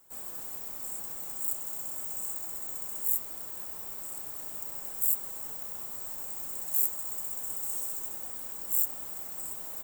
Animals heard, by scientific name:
Leptophyes punctatissima